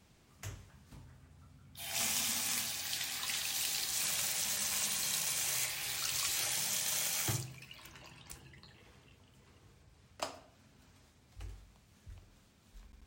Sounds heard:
footsteps, light switch, running water